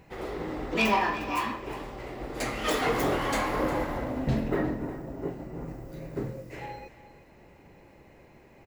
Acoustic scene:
elevator